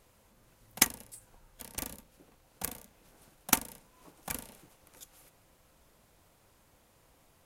mySound HKBE Mehmed
Sounds from objects that are beloved to the participant pupils at 'Het Klaverblad' School, Ghent. The source of the sounds has to be guessed.